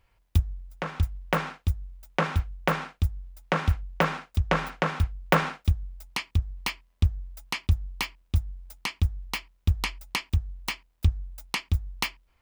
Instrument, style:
drum kit, latin